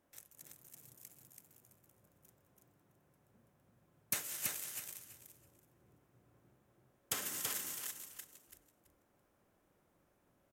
Water drops on a hot surface
Water drops on a hot ceramic cooktop.